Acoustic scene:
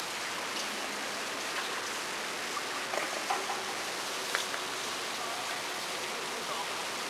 residential area